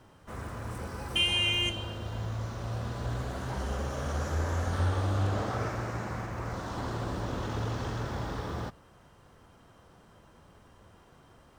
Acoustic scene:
street